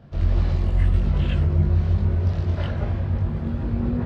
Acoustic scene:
bus